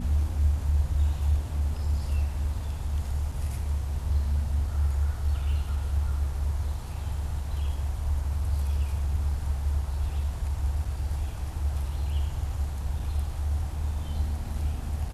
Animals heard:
Red-eyed Vireo